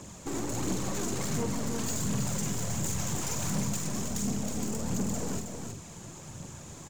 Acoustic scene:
residential area